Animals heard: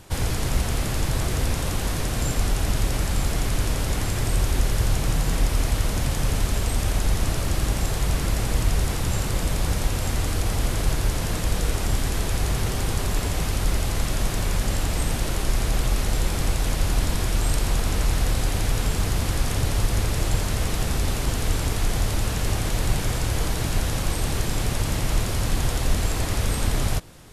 Black-capped Chickadee, unidentified bird